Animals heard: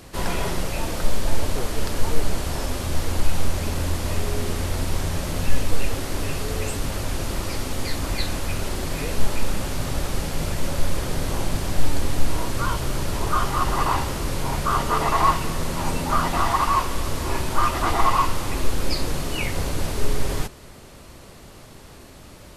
Colombian Chachalaca